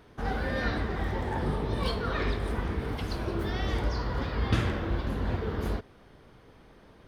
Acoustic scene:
residential area